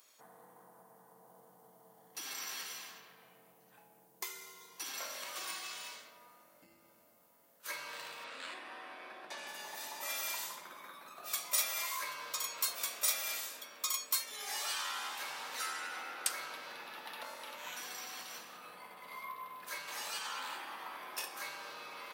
Piano Dust 1
idm, soundscape, ambient, glitch, piano